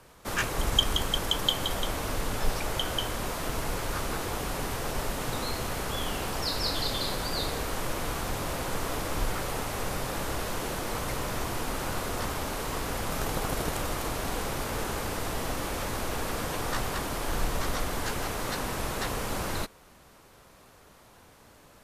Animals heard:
Fox Sparrow, Steller's Jay